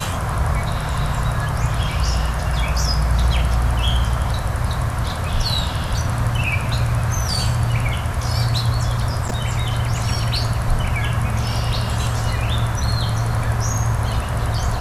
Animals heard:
American Goldfinch, Common Grackle, Gray Catbird, Red-winged Blackbird